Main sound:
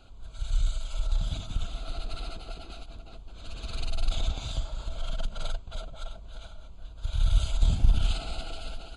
snoring